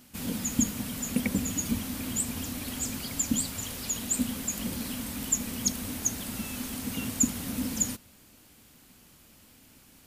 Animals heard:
Mouse-colored Penduline-Tit